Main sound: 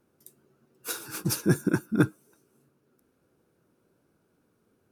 laughter